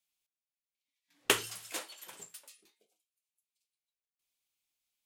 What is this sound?
Smashing a Bottle
Bottle Smash: Smashed against a wall. Breaking of glass. Glass shards falling to the floor.
Bottle, Break, Glass, OWI, Shards, Shatter, Smash